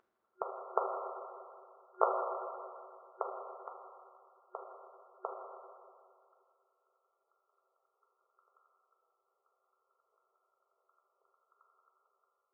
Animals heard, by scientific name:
Rhacocleis germanica